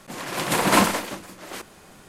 Aggressive Clatter 02
Aggressive debris being tossed and clattering (2).
clatter, idiom, impact, rattle, debris, garbage, shuffling, crash, junk